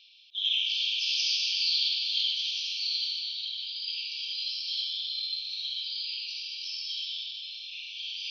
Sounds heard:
bird vocalization and bird call and bird song, bird, wild animals, animal